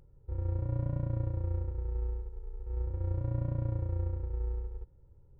Making weird sounds on a modular synthesizer.